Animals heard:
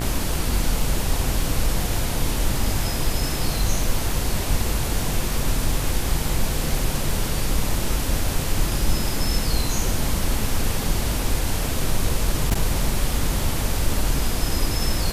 Black-throated Green Warbler